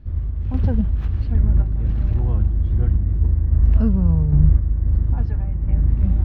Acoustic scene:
car